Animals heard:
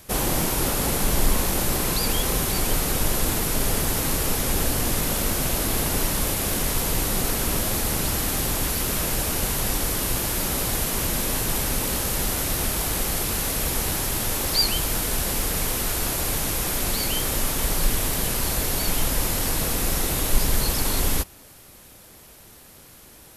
Eurasian Skylark, Hawaii Amakihi